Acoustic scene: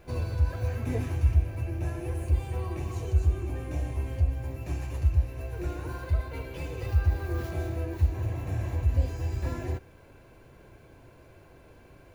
car